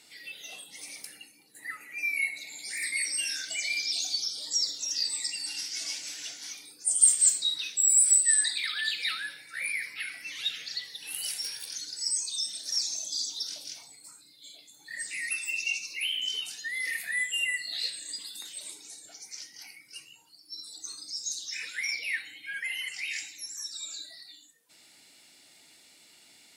Birds singing in the evening forest